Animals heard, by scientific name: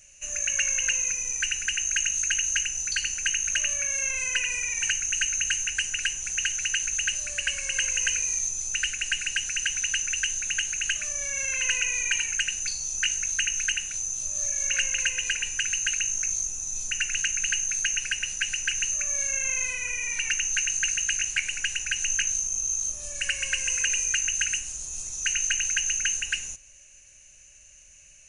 Dendropsophus nanus, Leptodactylus podicipinus, Physalaemus albonotatus